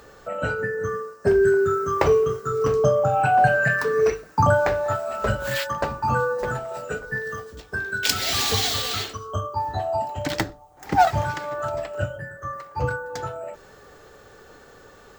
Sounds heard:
footsteps, phone ringing, window open close